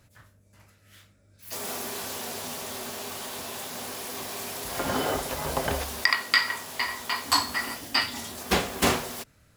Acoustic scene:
kitchen